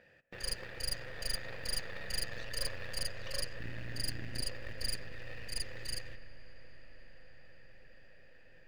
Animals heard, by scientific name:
Gryllus campestris